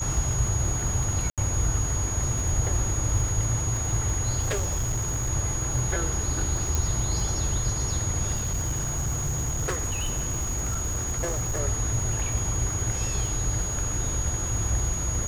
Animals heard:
Common Yellowthroat, Gray Catbird, unidentified bird